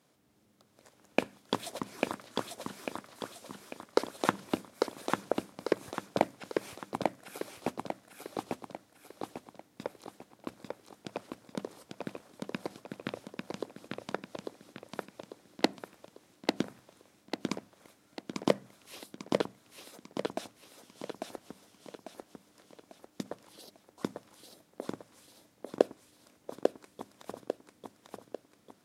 sfx turnschuhe auf parkett 03
Walking on wooden floor with sport shoes
running, steps